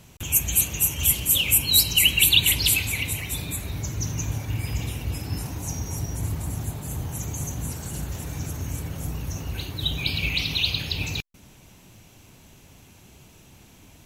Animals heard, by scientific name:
Yoyetta celis